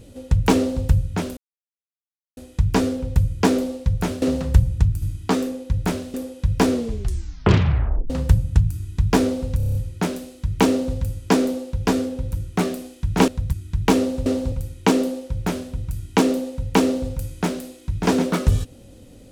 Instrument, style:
drum kit, rock